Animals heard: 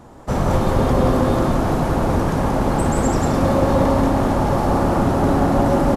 Black-capped Chickadee